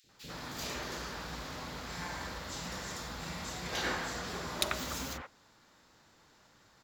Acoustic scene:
cafe